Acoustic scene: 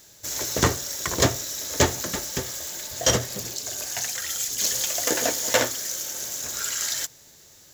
kitchen